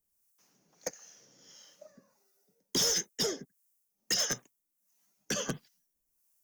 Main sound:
cough